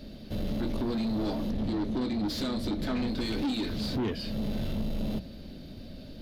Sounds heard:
conversation, speech, human voice